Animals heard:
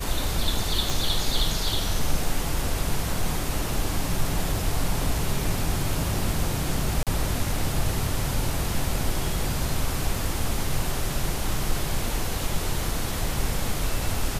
Black-throated Blue Warbler, Hermit Thrush, Ovenbird